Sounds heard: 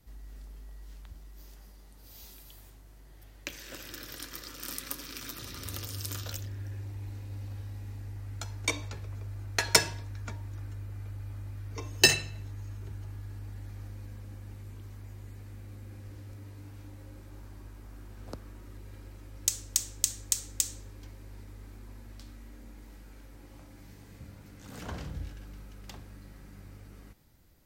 cutlery dishes, running water, wardrobe drawer open close